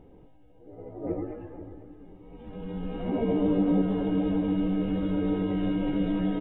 This is a conglomerate of sound clips, more than one hundred, which are put together one by one, carefully, to build a sound complex with many surprises. The sounds have been created so many ways that I can't tell you what is what any longer. It's like picking up junk and garbage from a waste bin and making something beautiful of it.